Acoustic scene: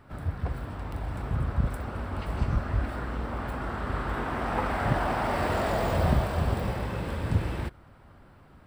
street